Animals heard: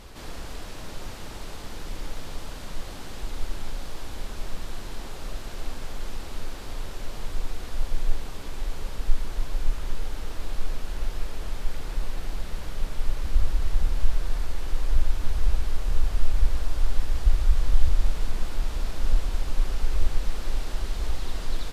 Ovenbird